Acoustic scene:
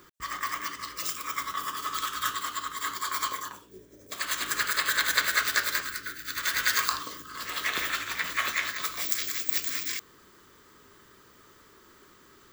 restroom